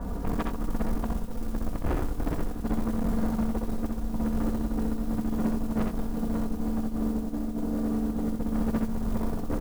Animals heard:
Blackburnian Warbler, Golden-crowned Kinglet, Winter Wren